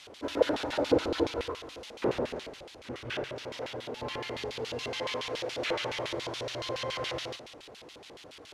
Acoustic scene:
restroom